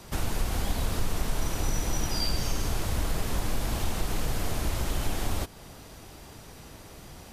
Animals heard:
Black-throated Green Warbler